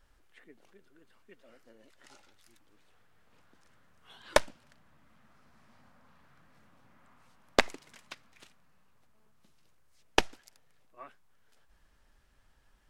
Leña :: Firewood
En el bosque rajando gruesos troncos de leña para calentar las casas.
Invierno del 2015.
In the forest splitting thick logs of wood to heat homes madera.
Winter 2015.